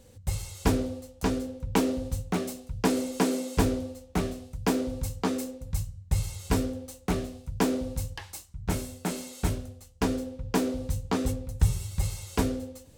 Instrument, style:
drum kit, neworleans